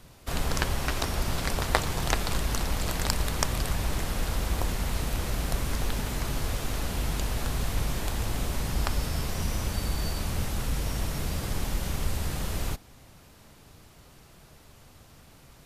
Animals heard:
Black-throated Green Warbler